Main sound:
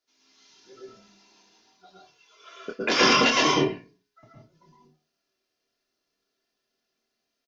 cough